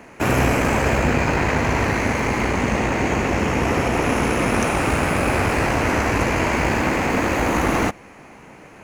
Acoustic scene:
street